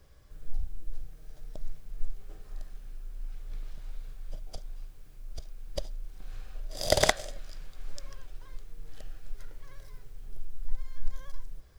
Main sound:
mosquito